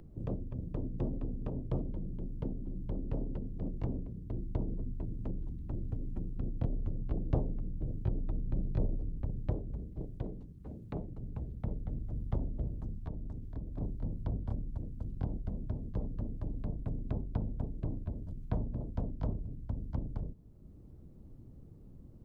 Shaman Hand Frame Drumming 05
Shaman Hand Frame Drum
Studio Recording
Rode NT1000
AKG C1000s
Clock Audio C 009E-RF Boundary Microphone
Reaper DAW
percs, drums, shamanic, shaman, percussion, drum, hand, bodhran, sticks, frame, percussive